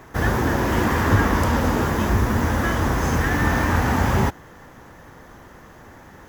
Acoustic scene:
street